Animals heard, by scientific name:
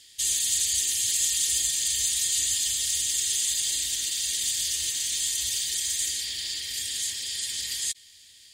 Aleeta curvicosta